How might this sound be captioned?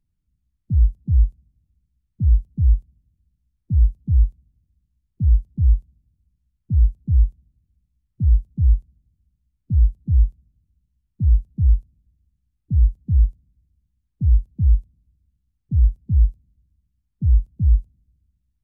heartbeat reverb1
Heart beat sound created in FL Studio.
beat, pulse, heartbeat, heart